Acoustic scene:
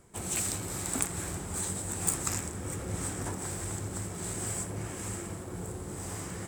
elevator